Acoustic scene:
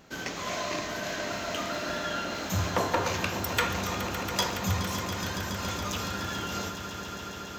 restaurant